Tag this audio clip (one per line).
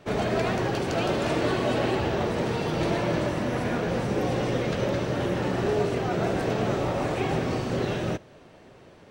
Ambiente
culturas
de
las
patio
Universidad